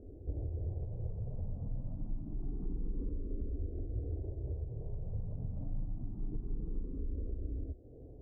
auto truck van int driving medium speed bumpy dirt road3 long
auto, truck, medium, road, bumpy, driving, speed, int, van